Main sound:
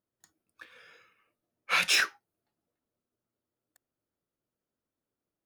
sneeze